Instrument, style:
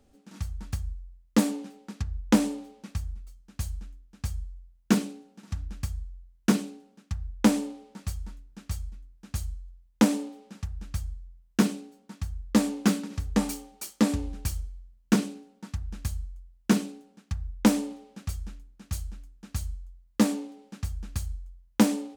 drum kit, hiphop